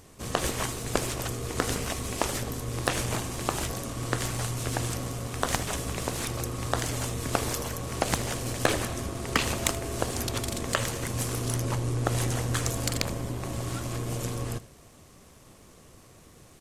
The sound of footsteps walking up and down a hallway. Perfect for a horror film if you prefer.
Recorded with an Android MyTouch 4G LG-C800.